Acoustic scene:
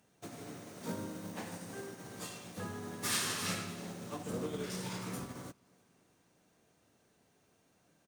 cafe